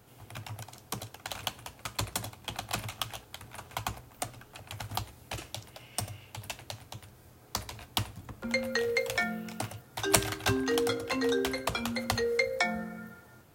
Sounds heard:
keyboard typing, phone ringing